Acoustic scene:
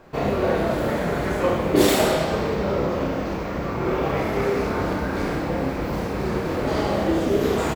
crowded indoor